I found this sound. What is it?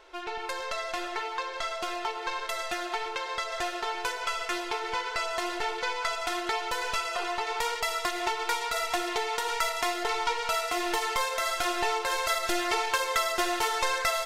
key arp loop 135
cool arp synth
arp, arpeggiated, arpeggio, synth, synthesizer